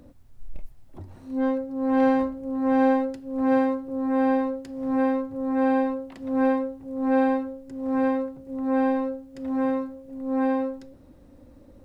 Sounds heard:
organ, keyboard (musical), musical instrument, music